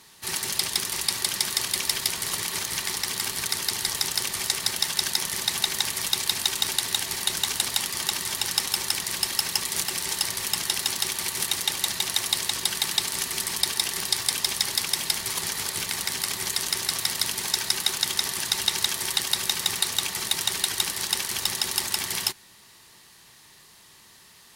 This is the sound of a teletype I recorded at a moderate speed. There is no fade in or out since I wanted it easy to loop behind news voice overs.
I'm always eager to hear new creations!